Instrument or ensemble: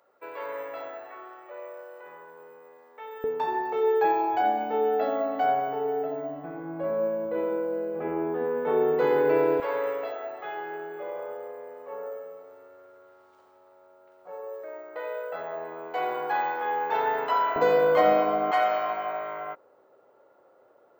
solo piano